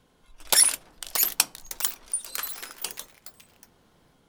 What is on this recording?
Crushing an aluminum can in the backyard with our can crusher.